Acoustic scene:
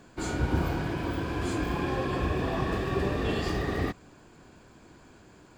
subway